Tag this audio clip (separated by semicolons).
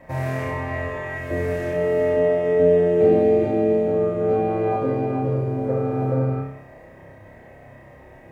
electronica; ambient